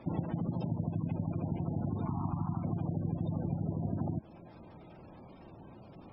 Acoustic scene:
street